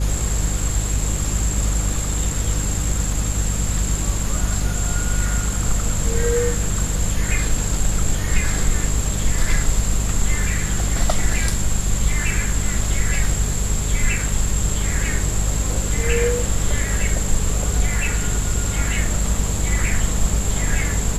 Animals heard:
Long-tailed Manakin, White-tipped Dove